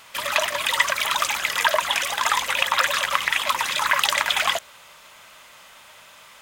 babble brook
A lovely walk through the woods behind Kennack Beach in Cornwall, following the stream, down to the beach, i stopped, in amongst the trees, to record it...
recorded on my Nikon D32oo camera using external Sony stereo mini microphone..